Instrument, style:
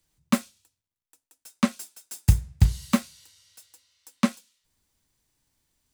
drum kit, hiphop